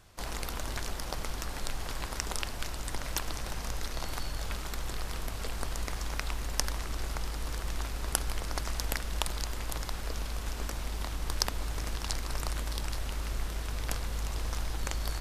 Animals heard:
Black-throated Green Warbler